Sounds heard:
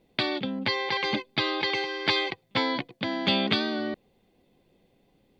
electric guitar, guitar, plucked string instrument, musical instrument, music